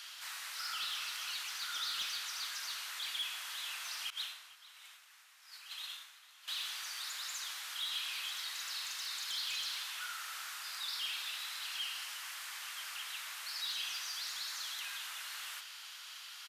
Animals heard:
American Crow, Chestnut-sided Warbler, Eastern Wood pewee, Ovenbird, Red-eyed Vireo